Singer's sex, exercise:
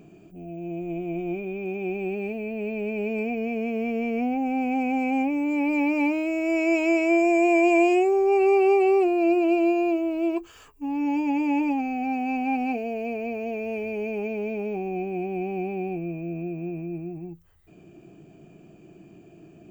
male, scales